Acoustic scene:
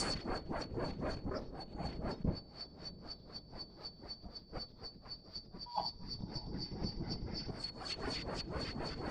kitchen